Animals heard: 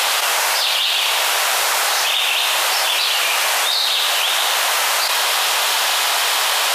Eastern Wood pewee, Red-eyed Vireo